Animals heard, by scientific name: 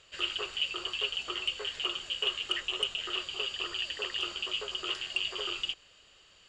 Boana bischoffi, Boana faber, Elachistocleis bicolor, Physalaemus cuvieri, Scinax perereca, Sphaenorhynchus surdus